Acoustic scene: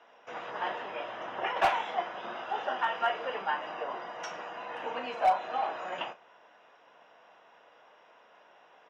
subway